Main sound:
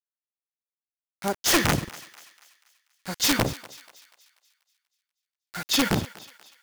sneeze